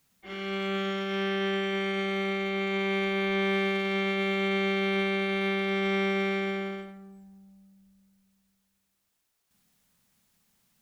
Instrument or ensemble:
viola